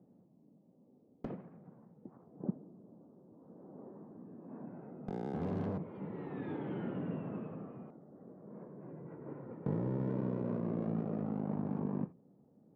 A-10 Warthog flyby and shooting.